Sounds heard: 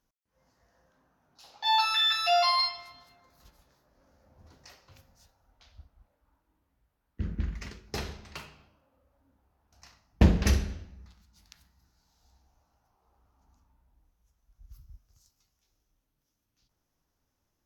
bell ringing, door open close